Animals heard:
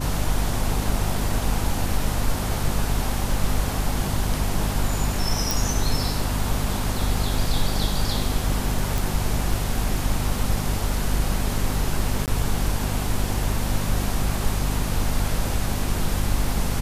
Brown Creeper, Ovenbird